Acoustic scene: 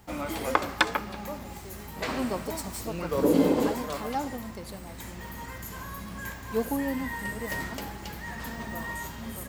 restaurant